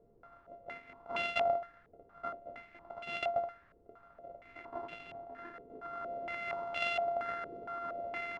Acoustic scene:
restroom